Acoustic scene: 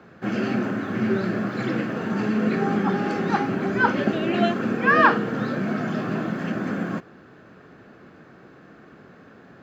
residential area